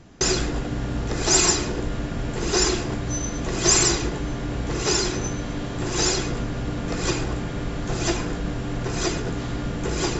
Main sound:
slide rail